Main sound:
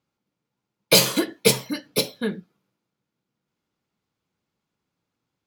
cough